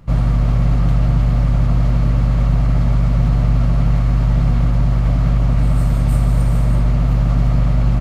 Recorded my small space heater with a blue yeti in a reverby room cut it in audacity to loop better